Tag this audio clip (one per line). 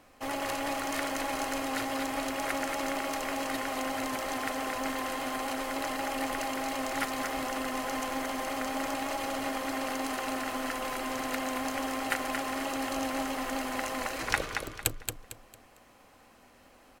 recorder
Foley
technology
eject
player
recording